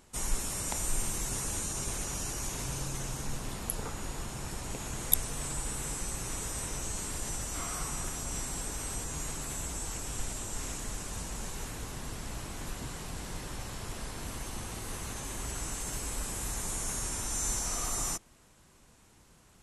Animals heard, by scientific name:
Neotibicen canicularis